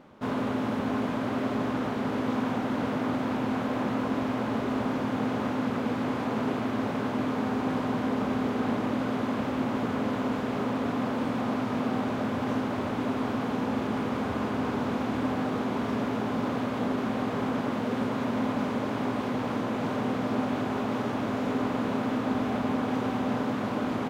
room tone depanneur corner store walk-in fridge open airy +start stop Montreal, Canada
open, stop, corner, tone, store, Canada, depanneur, airy, Montreal, room, start, walk-in, fridge